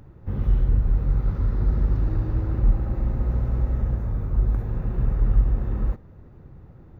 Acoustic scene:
car